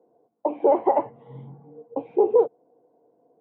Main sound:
laughter